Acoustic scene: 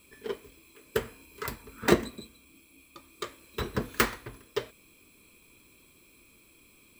kitchen